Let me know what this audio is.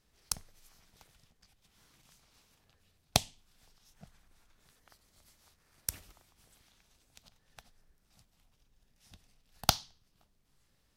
Snap-fasteners16
Here I tried to collect all the snap fasteners that I found at home. Most of them on jackets, one handbag with jangling balls and some snow pants.
botton, click, clothing-and-accessories, snap-fasteners